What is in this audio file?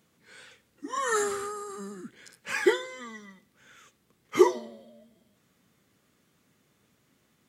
gasps effort
gasping like making effort or receiving a punch in the belly.
breath, breathing, effort, gasp, heavy